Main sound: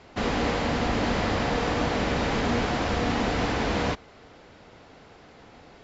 fan